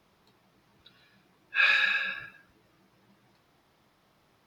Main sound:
sigh